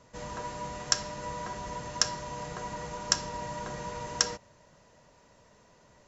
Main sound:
valve